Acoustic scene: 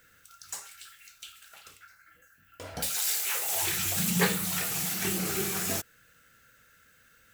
restroom